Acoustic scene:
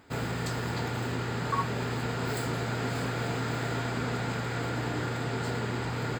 subway